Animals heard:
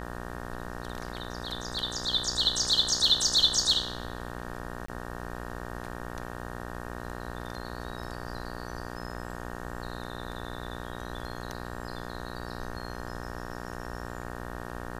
Ovenbird, Winter Wren